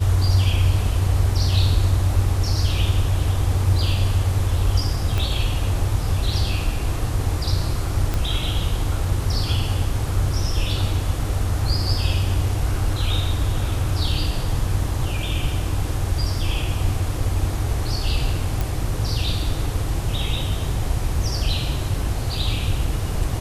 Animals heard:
Red-eyed Vireo